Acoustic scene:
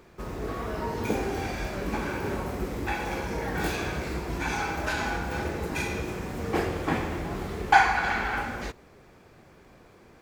crowded indoor